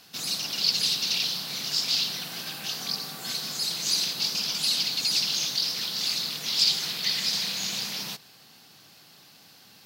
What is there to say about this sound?
20090506.golden.oriole
the flute-like, mysterious singing of one Golden Oriole (Orioulus oriolus, Spanish Oropendola), with chirps of House Martins in background. I couldn't see the bird, but my guess is it was some 200 m away from the mics, so it was a powerful singer (and powerful mics!). Recorded on the shore of Embalse Agrio Dam (Aznalcollar, Sierra Morena S Spain). Sennheiser MKH60 + MKH30 into Shure FP24, Edirol R09 recorder. Decoded to mid-side stereo with free Voxengo VST plugin
ambiance, house-martin, nature, oriole, oropendola, south-spain, spring